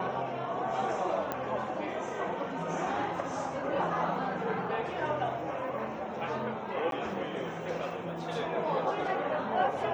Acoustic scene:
cafe